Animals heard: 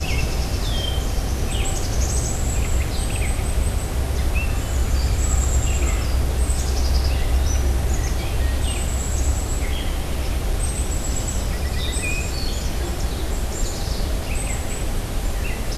Black-capped Chickadee, Gray Catbird